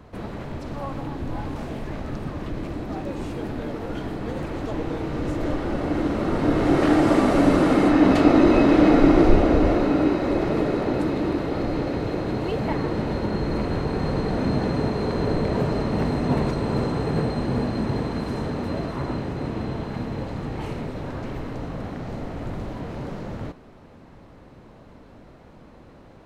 Katuhäly, kaupunki / Street in the city in the center of Helsinki in the 2000s, people, footsteps, talking, trams, a few cars
Helsinki, Aleksanterinkatu 2000-luvulla, rauhallinen. Jalankulkijoita, monikielistä puheensorinaa, askeleita. Epämääräistä kolinaa paikoin kauempaa. Pari autoa ohi, loppupuolella raitiovaunuja.
Äänitetty / Rec: Zoom H2, internal mic
Paikka/Place: Suomi / Finland / Helsinki
Aika/Date: 30.07.2008
Finnish-Broadcasting-Company, Tehosteet, Kaupunki, Yle, City, Finland, Suomi, Yleisradio